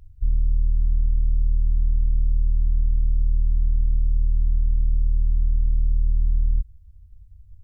Deep Bass 01
An 8 second deep bass, highlight at 20 hz to 30 hz, with a rapid fade in and out. Made from a sine / sinusoid wave, 2 octave below C4 (at C2).
Useful for bass / sub / woofer effect.
sub, bass, deep, 30hz, 20hz, C2, sine, loop, sinusoid, rumble, woofer